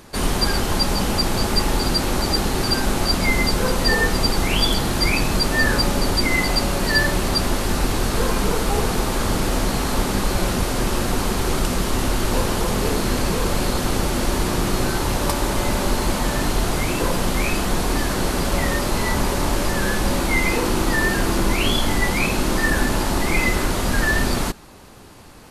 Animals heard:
Yellow-backed Oriole